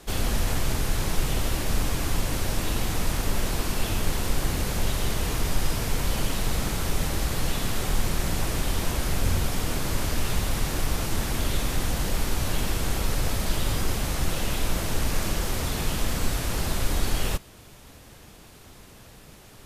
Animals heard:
Red-eyed Vireo